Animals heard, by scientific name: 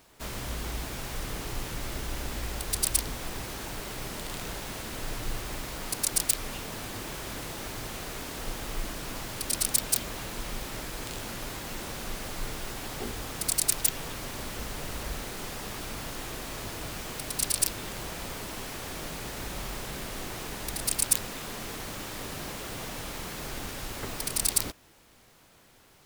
Poecilimon paros